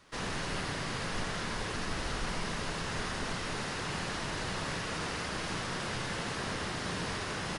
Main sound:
stream or river